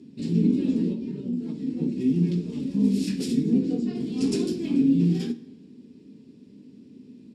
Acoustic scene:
crowded indoor